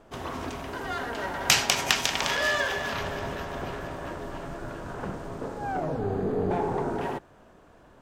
A sound-collage I made 2 years ago. They are recordings made entirely from my old apartment. Not sure how useful this may be, but you are more than welcome to use it.
* I'm open to any requests for certain sounds or music you may need for any of your projects*.
Enjoy!